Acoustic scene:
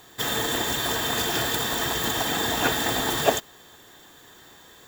kitchen